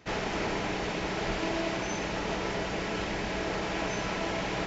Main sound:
fan